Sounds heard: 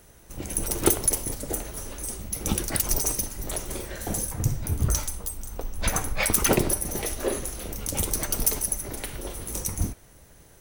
dog, domestic animals and pets, animal